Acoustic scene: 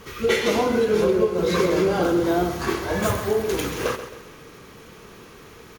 restaurant